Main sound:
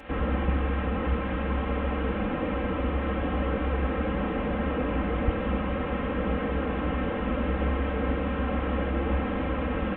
fan